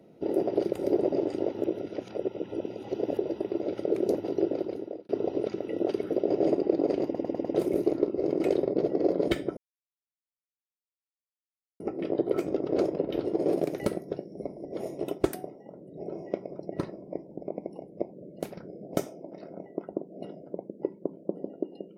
New coffee machine, new sound recording.
Recorded from a filter coffee machine, the kind with a jug/ carafe.